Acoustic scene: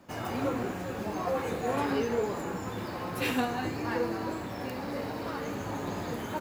cafe